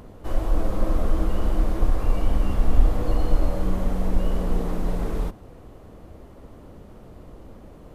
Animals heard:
Hermit Thrush, Ovenbird, Red-winged Blackbird